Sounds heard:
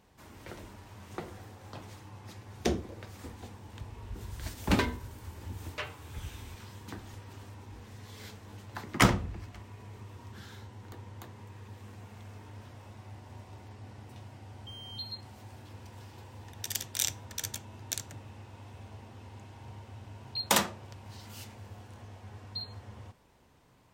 door open close, footsteps